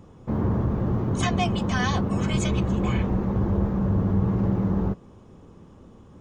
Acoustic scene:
car